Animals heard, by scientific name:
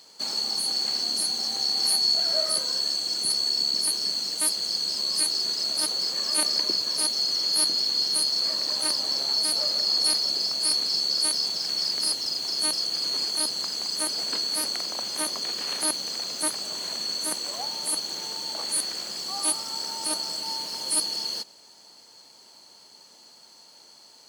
Hexacentrus unicolor